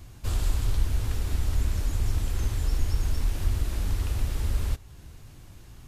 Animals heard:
Black-and-white Warbler